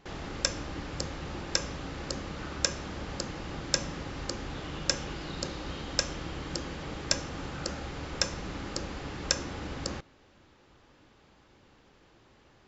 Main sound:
valve